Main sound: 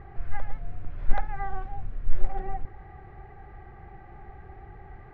mosquito